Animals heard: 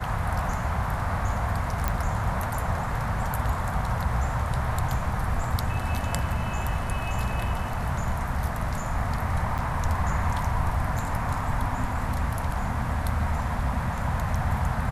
Northern Cardinal